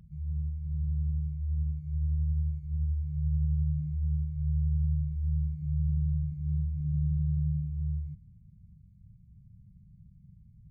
D phase drone 02
A Phase drone sound in the key of D. Made in ZynAddSubFX, a software synthesizer software made for Linux. This was recorded and edited in Audacity 1.3.5 beta, on Ubuntu Linux 8.04.2 LTS. Also i have added slightly more phase effect.
d, drone, synthesizer